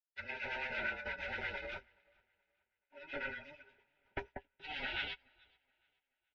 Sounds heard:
insect, wild animals, animal